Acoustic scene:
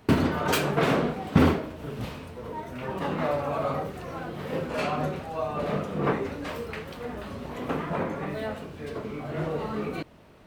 restaurant